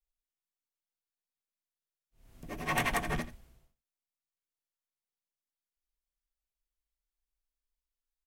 Writing a signature with ballpoint pen
CZ, Czech, Panska